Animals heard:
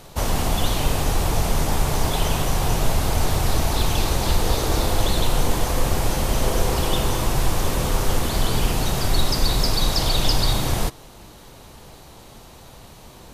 Ovenbird, Red-eyed Vireo